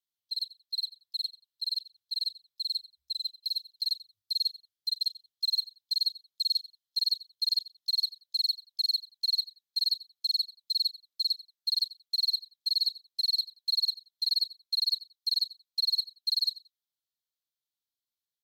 Very clean sound of cricket "singing"/"chirping" without ambience, recorded very close with Samsung S7 Edge
insects, samsung, evening, ambience, crickets, bug, insect, field-recording, cricket, night, chirp, nature, summer, eve, bugs